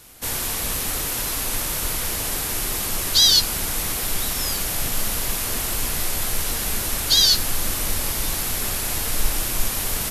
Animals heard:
Hawaii Amakihi, Hawaiian Hawk